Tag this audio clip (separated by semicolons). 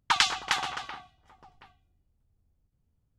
pipe; milano; resonance; field-recording; chiaravalle